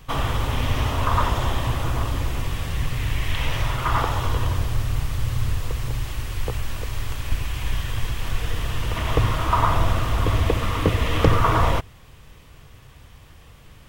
GGB suspender SE24SW
Contact mic recording of the Golden Gate Bridge in San Francisco, CA, USA at southeast suspender cluster #24. Recorded December 18, 2008 using a Sony PCM-D50 recorder with hand-held Fishman V100 piezo pickup and violin bridge.
bridge, cable, contact, contact-microphone, field-recording, Fishman, Golden-Gate-Bridge, piezo, sample, sony-pcm-d50, V100, wikiGong